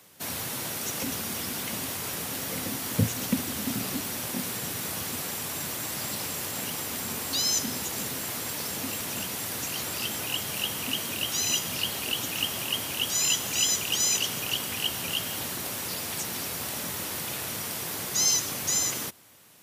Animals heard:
Gray-backed Camaroptera, Yellow-breasted Apalis